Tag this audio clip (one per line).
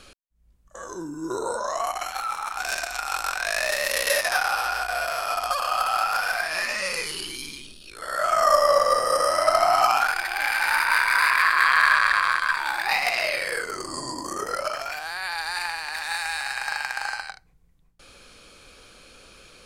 Cry
Strained